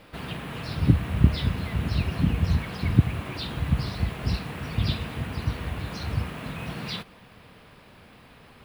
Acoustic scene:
park